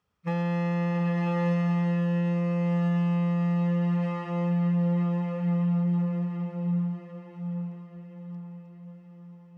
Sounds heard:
wind instrument and woodwind instrument, musical instrument, music